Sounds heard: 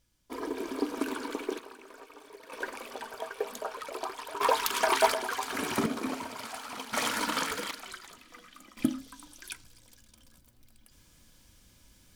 toilet flush, gurgling, domestic sounds and home sounds, water